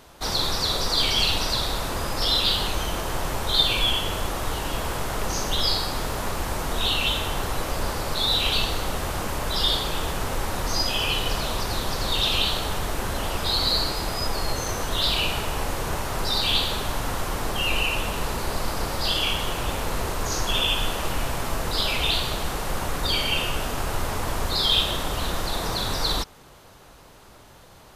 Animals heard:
Black-throated Blue Warbler, Black-throated Green Warbler, Ovenbird, Red-eyed Vireo